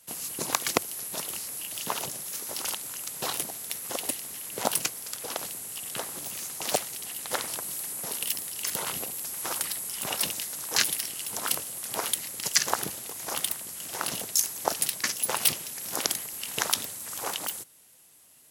forest-walk-crickets
man walking in forest ambiance english talking crickets
ambiance, crickets, forest, man, walking